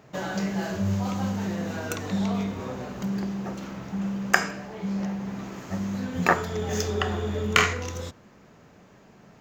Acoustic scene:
restaurant